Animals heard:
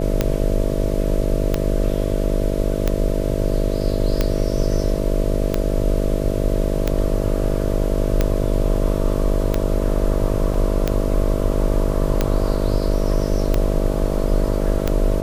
Northern Parula, Yellow-rumped Warbler